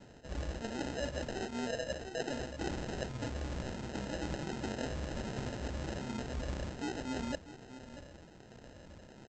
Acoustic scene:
restaurant